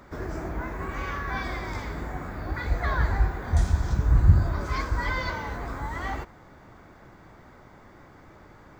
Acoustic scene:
park